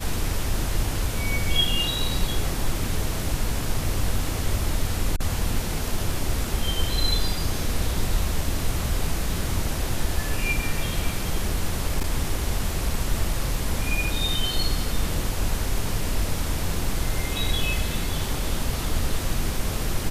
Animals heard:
Hermit Thrush, Ovenbird